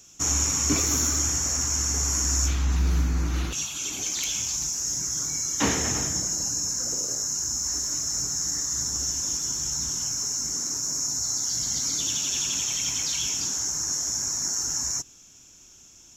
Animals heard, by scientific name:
Tibicina haematodes